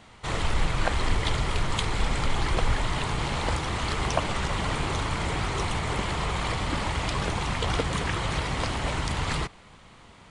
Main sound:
stream or river